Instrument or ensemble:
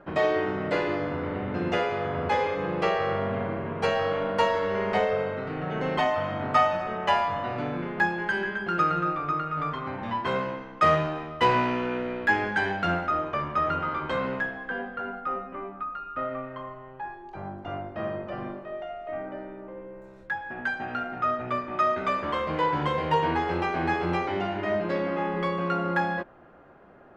solo piano